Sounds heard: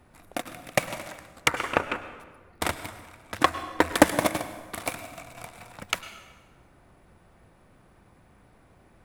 skateboard, vehicle